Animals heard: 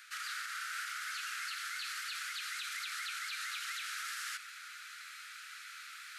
Gray Catbird, Northern Cardinal